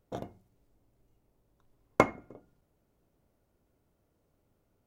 Pickup or Set down glass bottle
Beer bottle being picked up and set down on a table
glass-bottle, clink